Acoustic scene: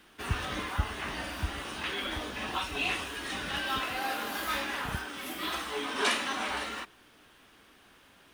restaurant